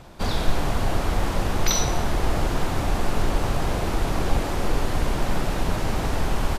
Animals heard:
Hairy Woodpecker, Ovenbird